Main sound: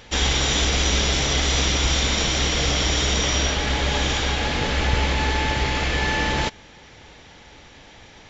fan